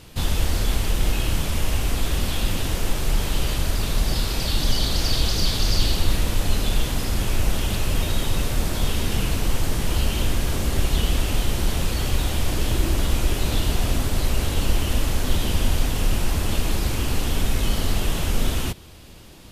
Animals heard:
Ovenbird, Red-eyed Vireo